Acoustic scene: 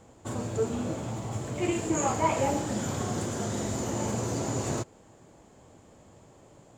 subway station